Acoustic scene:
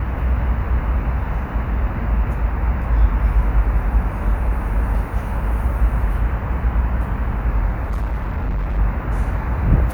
residential area